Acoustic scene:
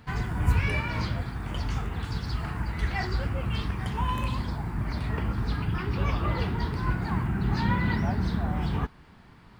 park